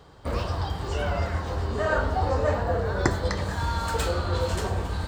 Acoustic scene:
restaurant